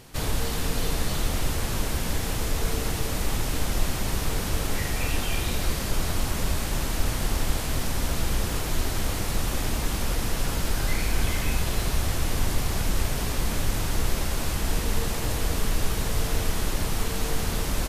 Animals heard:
Ovenbird, Swainson's Thrush